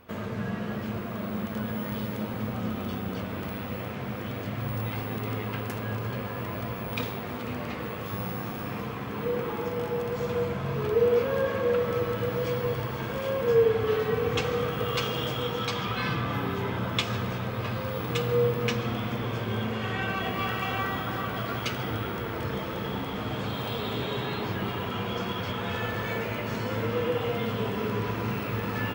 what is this
Century Square, Shanghai at Night
Field recording of late night music from bars in Century Square, Shanghai. Recorded on a Cannon D550.
music, urban, horn, taxi, city, traffic, field-recording, party, china